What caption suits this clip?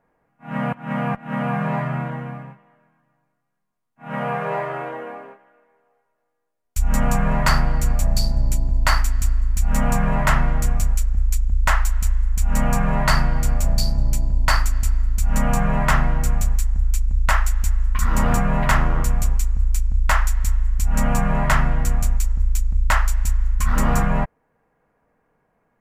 Synth ambiance
ambiance, ambience, ambient, atmosphere, cinematic, dark, drone, electro, electronic, pad, processed, sci-fi, soundscape, synth